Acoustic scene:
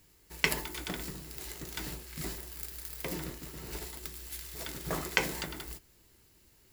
kitchen